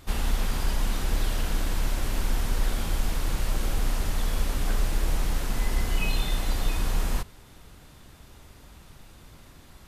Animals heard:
Hermit Thrush